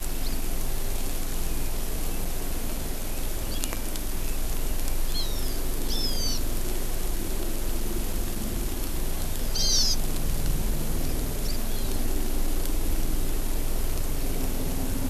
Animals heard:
Hawaii Amakihi, Hawaiian Hawk